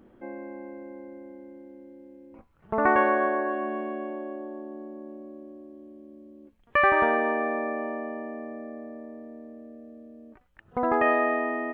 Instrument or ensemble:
electric guitar